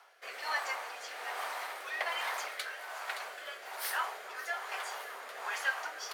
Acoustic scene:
bus